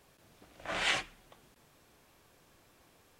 Swipe/Scrape
Metallic, Scrape, Swipe